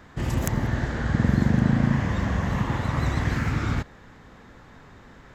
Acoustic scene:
residential area